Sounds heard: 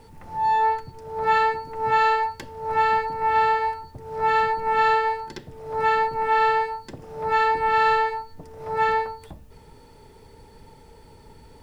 organ, keyboard (musical), musical instrument, music